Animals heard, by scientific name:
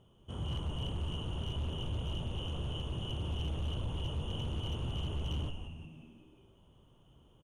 Oecanthus fultoni